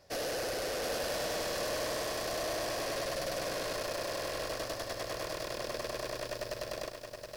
Boise, Idaho again. Beacon changed signal for one hour, then returned to former sound.